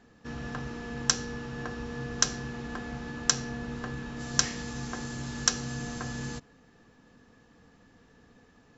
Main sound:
valve